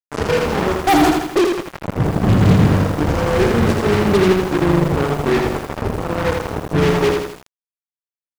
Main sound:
singing